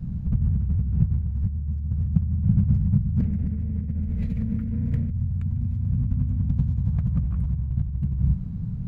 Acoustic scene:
car